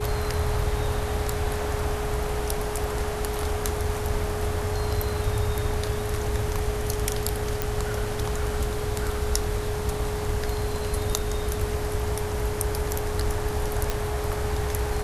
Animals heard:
American Crow, Black-capped Chickadee